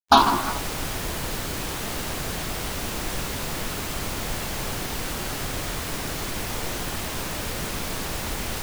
hit box 02
Sound effect for hitting a box with a sword, creating by bumping a plastic bin with the fist and some editing. This sound was recorded with a Sony PCM M-10 and edited for the Global Game Jam 2015.
box, computer-game